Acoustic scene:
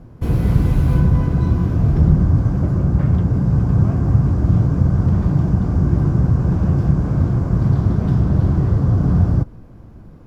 subway